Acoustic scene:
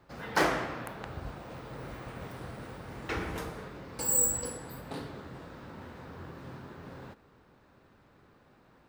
elevator